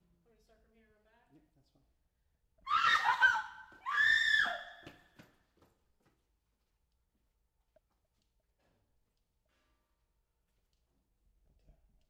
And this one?
girl scream frank
girl, scared